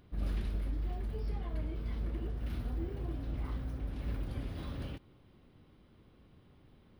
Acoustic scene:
bus